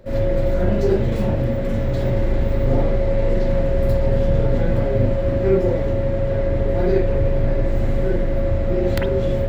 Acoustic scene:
bus